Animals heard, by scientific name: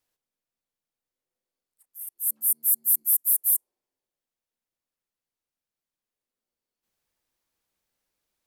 Neocallicrania miegii